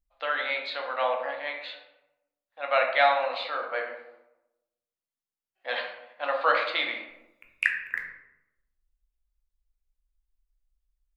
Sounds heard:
telephone, alarm